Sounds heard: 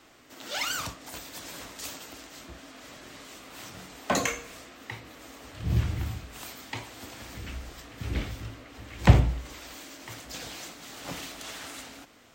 wardrobe drawer open close